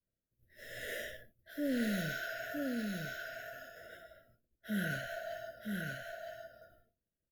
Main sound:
sigh